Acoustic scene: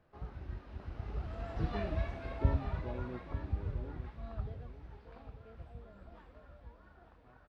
park